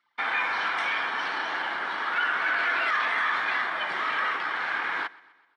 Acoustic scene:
residential area